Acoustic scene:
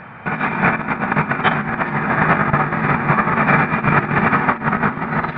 subway